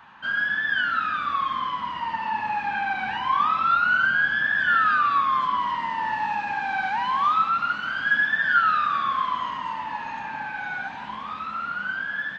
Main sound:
siren